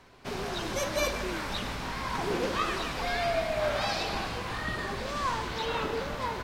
ruins nearby Palestinian children kids playing in rubble with distant construction echo2 Gaza 2016
ruins, children, Palestinian, kids, playing